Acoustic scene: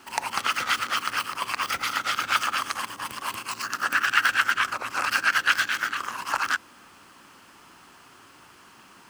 restroom